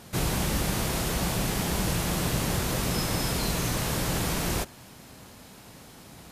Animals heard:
Black-throated Green Warbler